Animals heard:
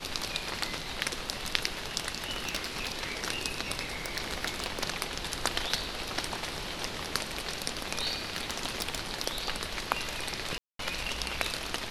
Iiwi, Red-billed Leiothrix